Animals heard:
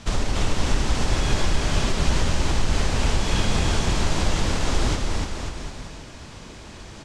Blue Jay